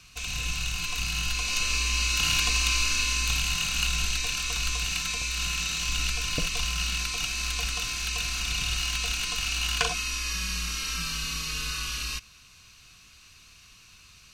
Electronic, Computer, Hard Drive - 1990s Compaq Hard Drive, Spooling Up, Turning Off
Recording of a 1995 Compaq computer desktop hard drive. Features electronic whirring, powering up / down sounds, whirring, clicking, "memory access" noise. Could be used for e.g. a movie scene with computers in the background, glitchy techno, etc.
Generator, Whirr, Access, Disk, Hard, Hum, Power, Click, Electronic, Computer, Drive, Servo